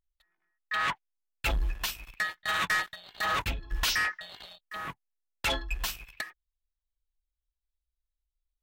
DestructoPerk4 LC 120bpm
Distorted Percussion Loop
distorted, loop, percussion